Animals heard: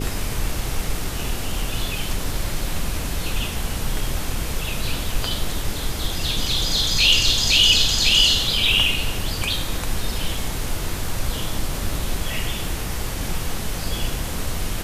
Great Crested Flycatcher, Ovenbird, Red-eyed Vireo